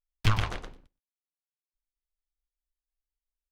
A cartoony twang made from a hot XY recording of a rubberband with some distortion and delay.
rubberband, twang, cartoony